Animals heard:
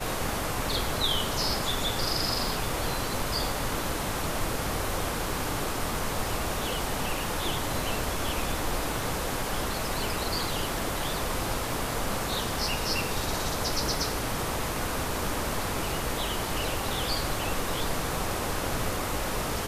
Dusky Flycatcher, Fox Sparrow, Western Tanager